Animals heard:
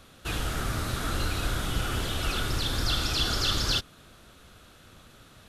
American Crow, Ovenbird, Red-eyed Vireo